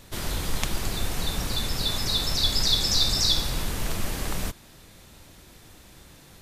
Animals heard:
Ovenbird